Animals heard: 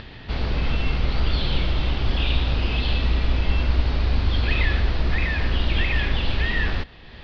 Blue Jay, Eastern Wood pewee, Red-breasted Nuthatch, Red-eyed Vireo